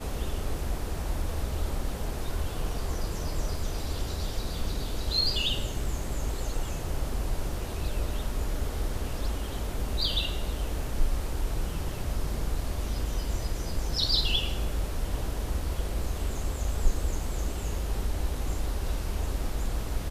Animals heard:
Black-and-white Warbler, Nashville Warbler, Ovenbird, Red-eyed Vireo